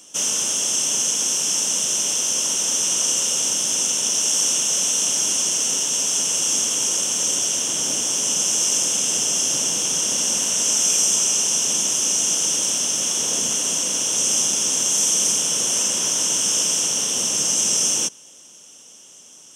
20110903 cycadas.n.wind.06
Cycadas singing, wind shakes vegetation near the end. Shure WL183, Fel Preamp, PCM M10 recorder. Recorded near the coast at Las Negras area (Almeria, S Spain)
cycadas, field-recording, insect, summer